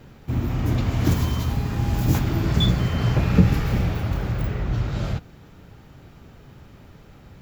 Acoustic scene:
bus